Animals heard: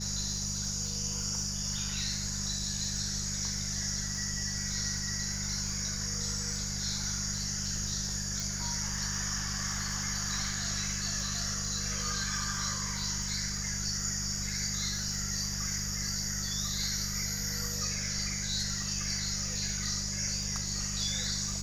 Black-fronted Nunbird, Rufous-fronted Antthrush, unidentified bird